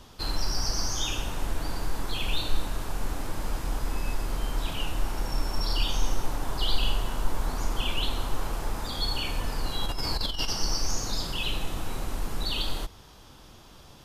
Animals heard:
Black-throated Blue Warbler, Black-throated Green Warbler, Eastern Wood pewee, Hermit Thrush, Red-eyed Vireo